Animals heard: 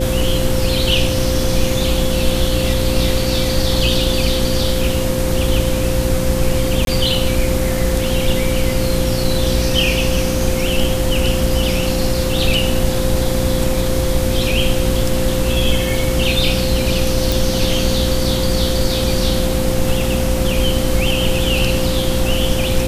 Black-throated Blue Warbler, Chestnut-sided Warbler, Ovenbird, Red-eyed Vireo, Rose-breasted Grosbeak, Scarlet Tanager, Veery, Wood Thrush